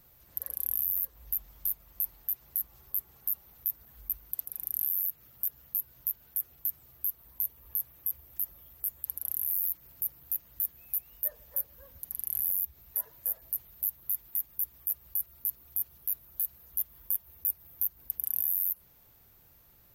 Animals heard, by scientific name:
Kikihia muta